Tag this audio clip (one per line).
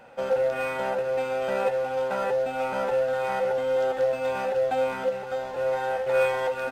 atmosphere
c
eastern
indian
raga
tambura
tanpura